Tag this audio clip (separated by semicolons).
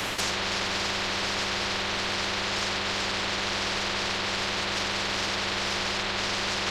kitchen; microwave; household